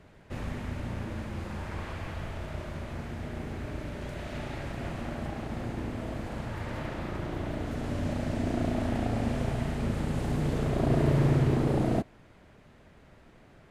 Maybe it's a manhunt. Maybe it's a medivac emergency. Maybe it's a search party or a high-speed chase. Whatever it is, the helicopter passes right overhead. The faint sound of daytime crickets permeate the background.